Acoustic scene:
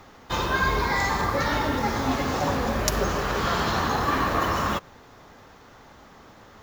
park